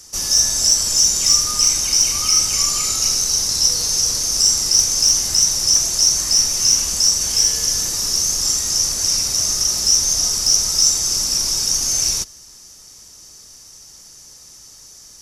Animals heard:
Black-throated Antbird, Cinereous Tinamou, Hauxwell's Thrush, Undulated Tinamou, White-winged Becard